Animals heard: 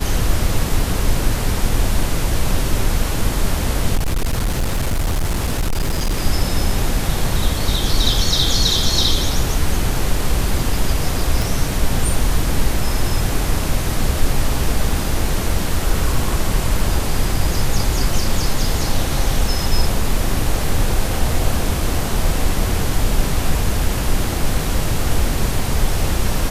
Black-throated Blue Warbler, Black-throated Green Warbler, Downy Woodpecker, Nashville Warbler, Ovenbird